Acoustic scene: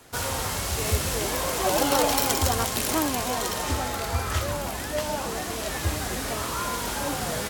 park